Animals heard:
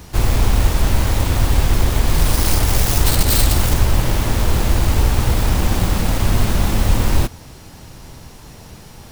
Black-throated Green Warbler